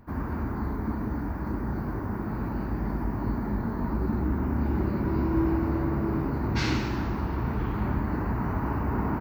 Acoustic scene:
street